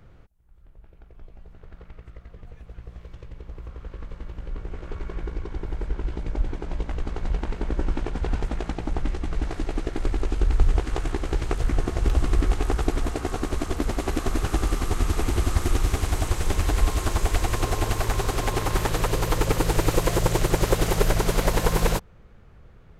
Three recordings of a UH-1 Helicopter landing, loading passengers and then taking-off. Each of the recordings is slightly unique based on where it landed and wind conditions.
ambient, helicopter, huey, landing, take-off